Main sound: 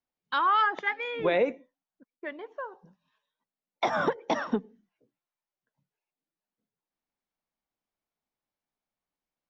cough